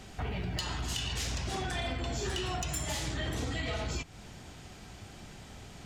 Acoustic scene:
restaurant